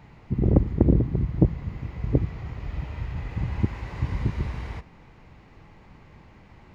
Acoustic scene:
residential area